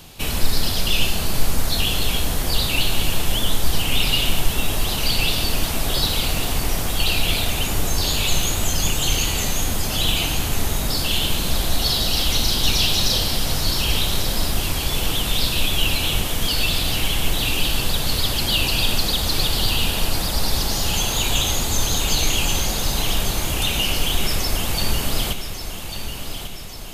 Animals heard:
Black-and-white Warbler, Black-throated Blue Warbler, Ovenbird, Red-eyed Vireo, Scarlet Tanager